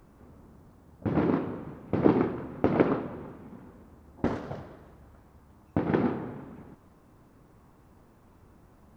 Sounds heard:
fireworks, explosion